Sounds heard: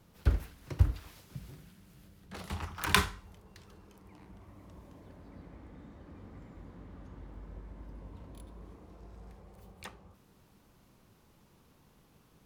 footsteps, window open close